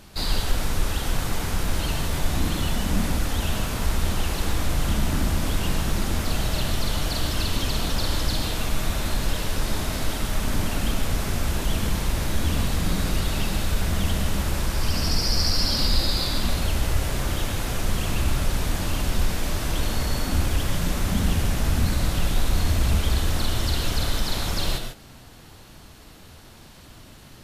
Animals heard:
Black-throated Green Warbler, Eastern Wood pewee, Ovenbird, Pine Warbler, Red-eyed Vireo